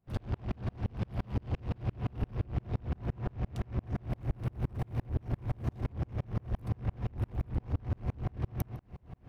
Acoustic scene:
car